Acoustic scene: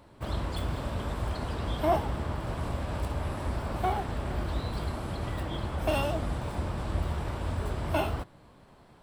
park